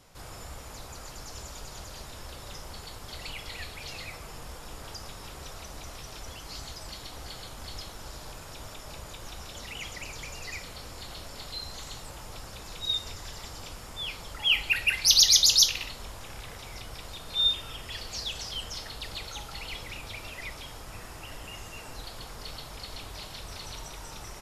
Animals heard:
Gray-backed Camaroptera